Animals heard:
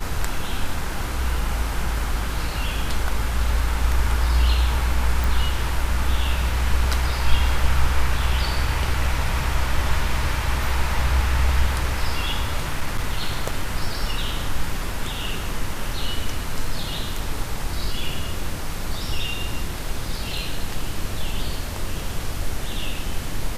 Red-eyed Vireo